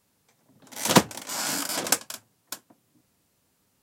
Creaky door opening
Foley effect of a creaky door being opened
Did you like this sound?
creaky, Door, foley, opening, squeaky